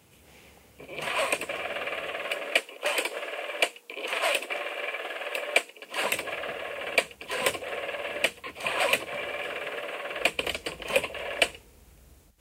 Phone: Rotary Dial
Rotary dialing on an old phone.
Phone, Rotary, Old-Phone